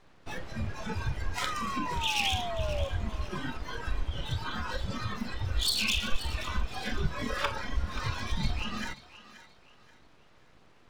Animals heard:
Ovenbird, Red-eyed Vireo